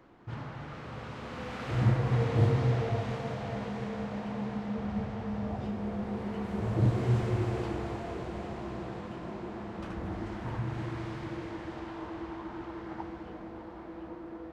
4ch field recording of an underpass below a German motorway, the A38 by Leipzig.
The recorder is located in the center of the underpass, angled up into a gap between the two lanes, affording a clear stereo picture of cars and trucks passing directly by the recorder, with the motorway noise reverberating in the underpass in the background.
Recorded with a Zoom H2 with a Rycote windscreen, mounted on a boom pole.
These are the REAR channels, mics set to 120° dispersion.